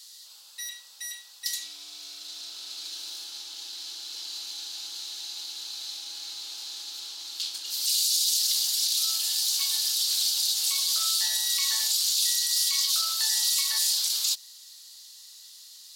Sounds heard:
microwave, phone ringing, running water